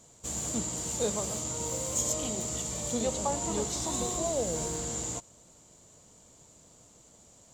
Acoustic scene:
cafe